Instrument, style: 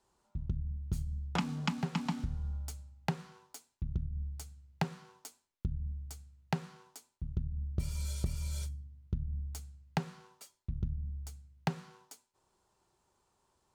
drum kit, hiphop